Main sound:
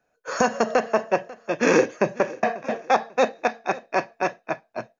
laughter